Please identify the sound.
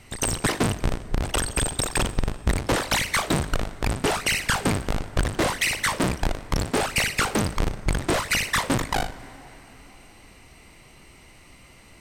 Another private dare file, created with Kamiooka VST modular in Ableton Live.
Sounds were created from 3 different patches. Each patch created in only a couple of minutes (I did not think too much about it).
Recorded a few minutes of audio from each patch, while fiddling with some of the knobs.
Edited in Audacity to convert to mono and create a comp file of the best parts with a total lenght of ~3min.
Actually I am quite happy with this sound, because it sounds similar to the kind of things that can be obtained from small synth/noisemakers like the Mute Synth I and II.